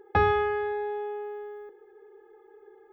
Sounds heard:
piano, keyboard (musical), musical instrument, music